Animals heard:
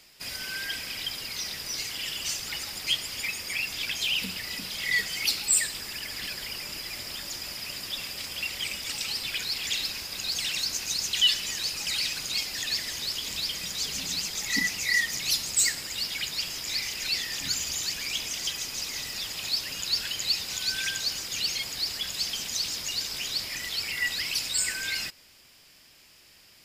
Red-cheeked Cordonbleu